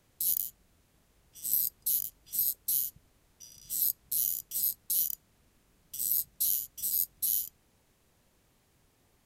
Office staple remover raw sample (zoom h2n)
Sound produced by common office staple remover captured raw with Zoom H2n.
mechanical, pivot, spring, staple, staple-remover